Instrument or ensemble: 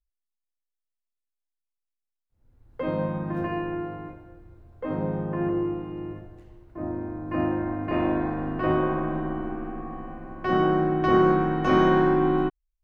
solo piano